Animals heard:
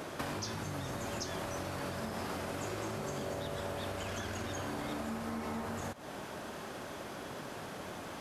Yellow Warbler